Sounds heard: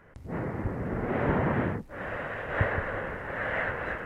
breathing, respiratory sounds